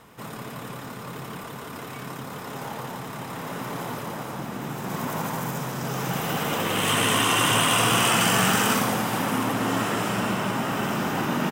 Parked at Stoplight of Busy Intersection
Sitting at a busy intersection at 3:00 in the afternoon with my window rolled down.
busy, cars, down, drive, driving, intersection, road, Stoplight, traffic, traffic-light, trucks, vehicles, window